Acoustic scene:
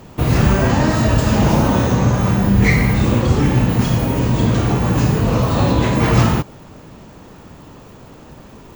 cafe